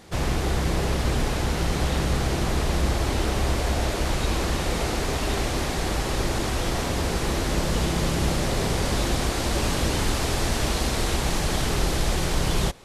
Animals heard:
Red-eyed Vireo